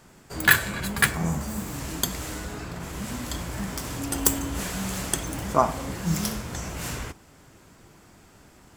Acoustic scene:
restaurant